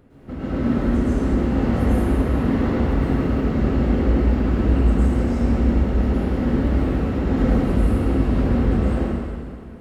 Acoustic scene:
subway